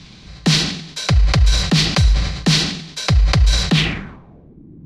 Just a drum loop :) (created with flstudio mobile)
drums, dubstep, loop, synth, beat, drum